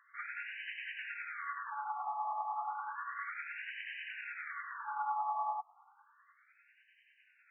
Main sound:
fan